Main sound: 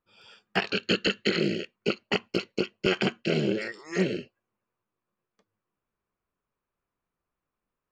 throat clearing